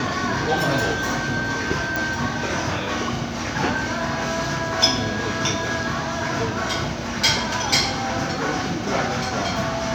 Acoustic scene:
crowded indoor